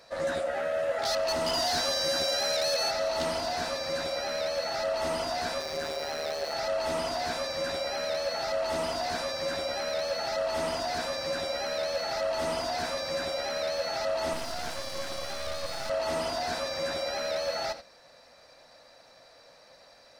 weird loop
The sound is a mic going to a Boss ME-30 on pitch shifter setting, to various other effects, and then to a Boss DD-20 in Sound on Sound mode, then to an Alesis Nanoverb. All the sounds are my voice being effected/looped by the pedals. The beginning part is a cough with another vocal sound layered which sounds similar to a violin...
Recorded direct to sound card.
loop, delay